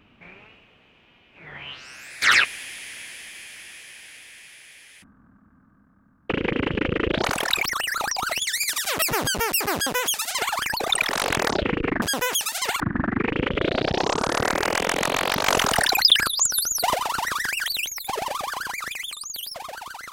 Synplant fx 3
This sounds was made simply messing around with the Synplant plugin.
fx, plugin, synth, vst